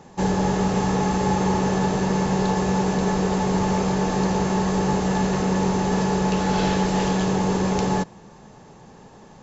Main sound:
pump